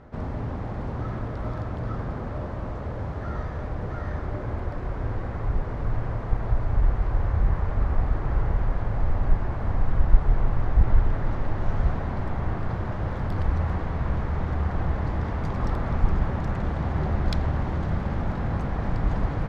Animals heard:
American Crow